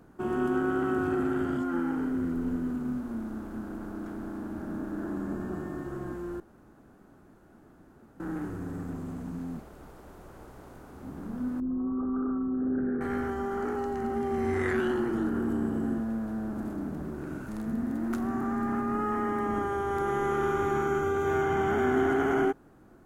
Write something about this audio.
Ilves murisee ja mouruaa / One or two lynxes growling
Pari ilvestä murisee ja mouruaa. Taustalla kaukaista liikennettä.
Paikka/Place: Suomi / Finland / Ähtäri
Aika/Date: 18.03.1993
Field-Recording, Suomi, Wildlife, Finnish-Broadcasting-Company, Finland, Yle, Wild-Animals, Yleisradio, Animals, Lynx, Soundfx, Tehosteet